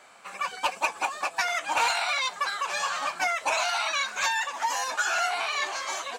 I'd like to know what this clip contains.
rooster mayhem
Rooster and hen mayhem at a tiny chicken zoo.
animals, birds, crazy, farm, field-recording, mayhem, rooster, zoo